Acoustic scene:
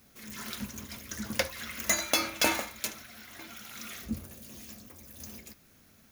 kitchen